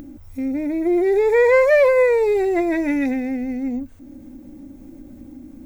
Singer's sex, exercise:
male, scales